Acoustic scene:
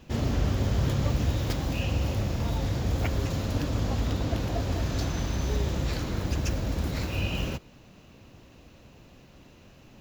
residential area